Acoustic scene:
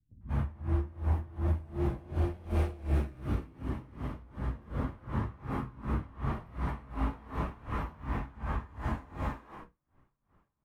street